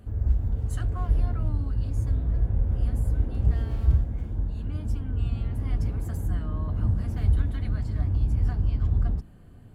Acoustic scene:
car